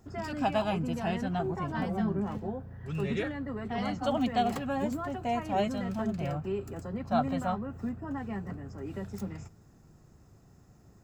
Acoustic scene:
car